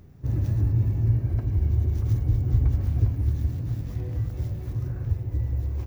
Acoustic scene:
car